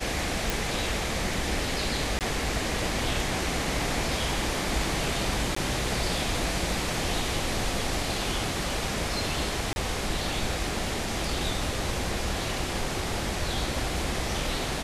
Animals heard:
Red-eyed Vireo